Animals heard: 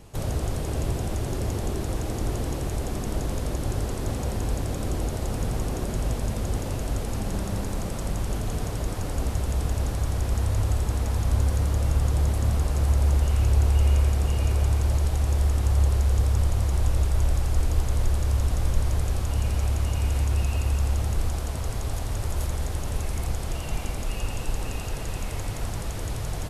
American Robin